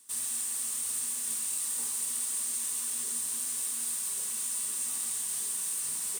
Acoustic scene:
restroom